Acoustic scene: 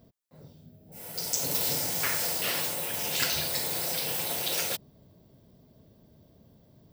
restroom